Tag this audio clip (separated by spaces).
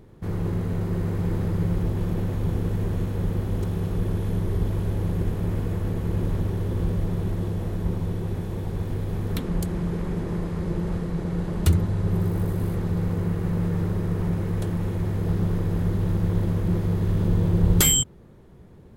kitchen noise